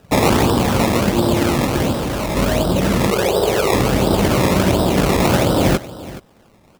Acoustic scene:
street